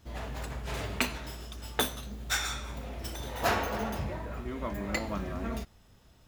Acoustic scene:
restaurant